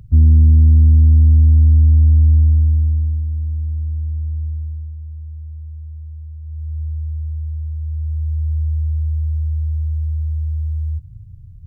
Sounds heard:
piano, keyboard (musical), musical instrument, music